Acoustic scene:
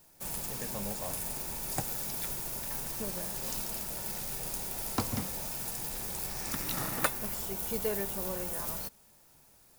restaurant